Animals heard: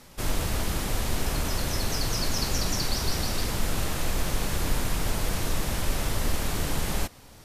Nashville Warbler